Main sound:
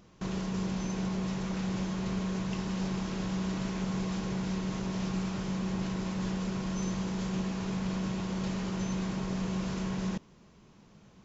pump